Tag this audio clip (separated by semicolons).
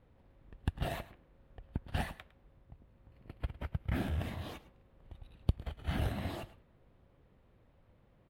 carrot; cook; cooking; cuisine; cutting; eat; eplucher; eplucheur; food; kitchen; knife; legumes; nourriture; organic; peeler; peeling; slicing; vegetable; vegetables